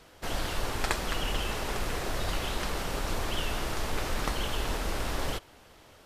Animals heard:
Red-eyed Vireo